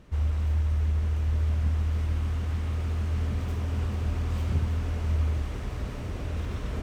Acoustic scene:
bus